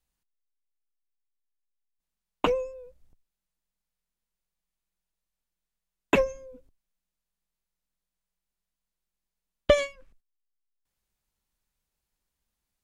8 Cartoon, Bing Vocal, Hammer On Anvil :01 4001 8-2 Cartoon, Bing Vocal, Hammer O
Human saying Bing, Ping and Ding.
human, vocal, pop, request, voice